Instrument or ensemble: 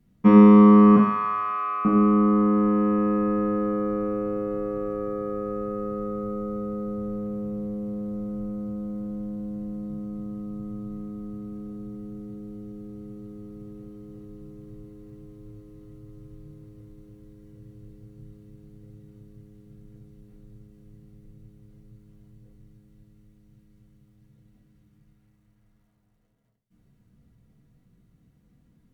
grand piano